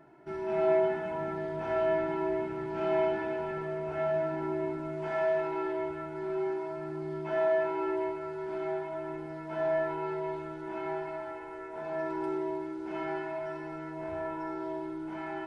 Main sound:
bell